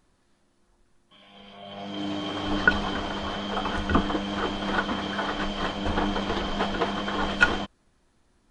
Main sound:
washing machine